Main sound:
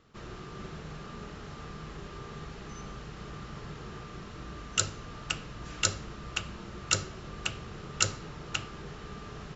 valve